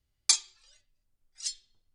Sword noises made from coat hangers, household cutlery and other weird objects.